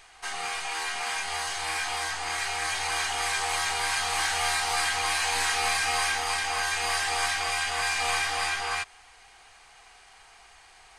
My dad had an old beat-up mouth organ, which was double tuned, in micro-tones to give a shimmering vibrato effect. I loved to just explore the overtones, and recompose them to make complex chords.